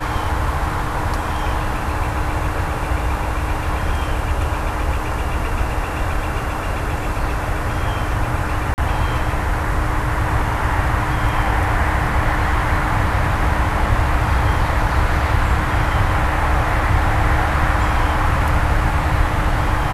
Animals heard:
Blue Jay, Northern Flicker